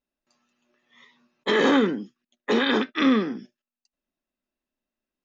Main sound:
throat clearing